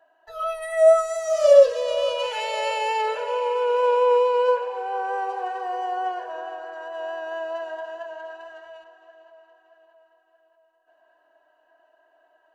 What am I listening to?
Angelic voices, strings, and synthesised sounds morphed together to produce a strange plaintive sound.I made the sounds in this pack as ethereal atmospheres/backgrounds/intros/fills. Part of my Atmospheres and Soundscapes pack which consists of sounds designed for use in music projects or as backgrounds intros and soundscapes for film and games.